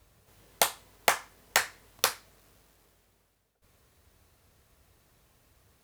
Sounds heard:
hands